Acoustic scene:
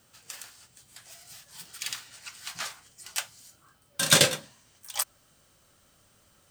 kitchen